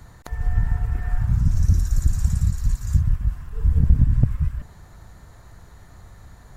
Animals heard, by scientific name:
Chorthippus biguttulus